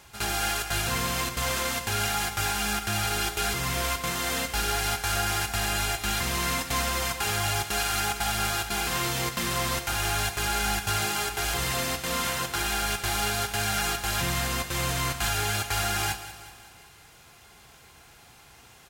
Trance Loop #1
Trance in Serum.
4x4-Records, Club, Dance, Drumroll, EDM, Electric, FX, J-Lee, Music, Pad, Psytrance, Riser, Sample, Trance, compressed, effect, sound, sound-design, sound-effect, sounddesign, soundeffect